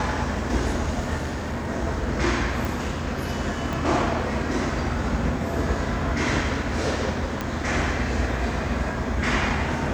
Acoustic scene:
elevator